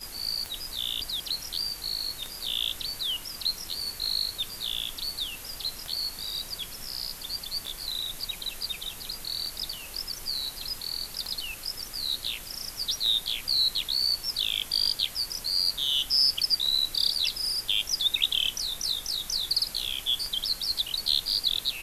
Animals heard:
Eurasian Skylark